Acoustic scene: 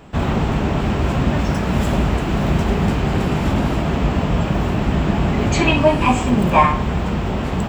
subway